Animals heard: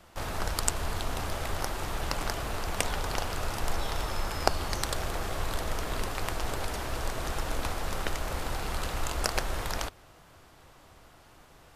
Black-throated Green Warbler